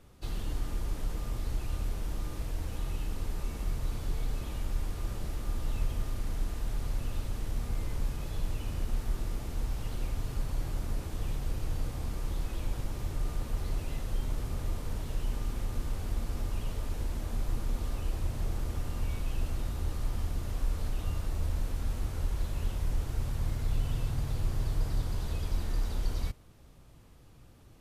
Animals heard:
Black-throated Green Warbler, Hermit Thrush, Ovenbird, Red-eyed Vireo